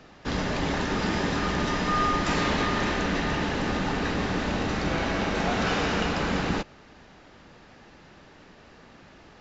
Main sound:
pump